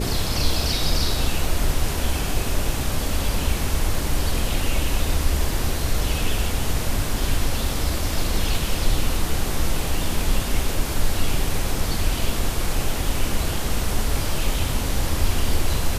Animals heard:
Ovenbird, Red-eyed Vireo